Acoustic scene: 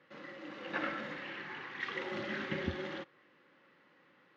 restroom